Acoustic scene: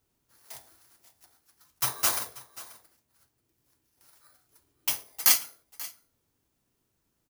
kitchen